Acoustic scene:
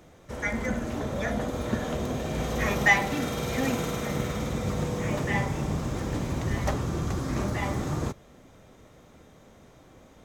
subway station